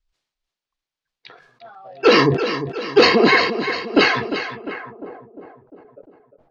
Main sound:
cough